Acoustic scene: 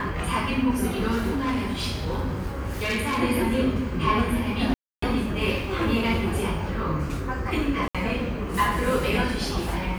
subway station